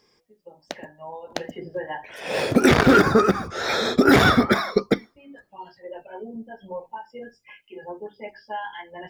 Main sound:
cough